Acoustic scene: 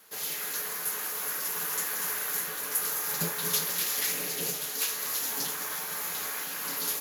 restroom